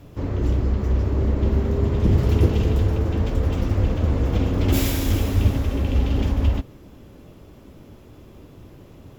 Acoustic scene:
bus